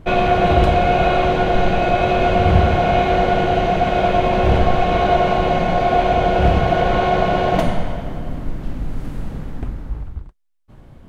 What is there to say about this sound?
STE-006 Classroom - Beamer Screen
Blinding down electrically the beamer screen of a classroom.